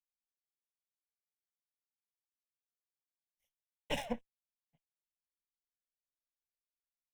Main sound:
cough